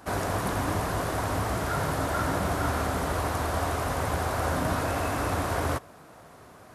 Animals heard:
American Crow